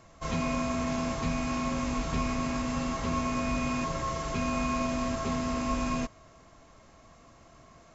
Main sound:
slide rail